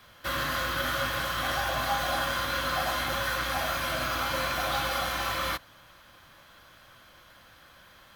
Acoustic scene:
restroom